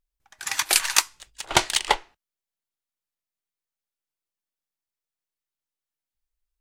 This was done for a play.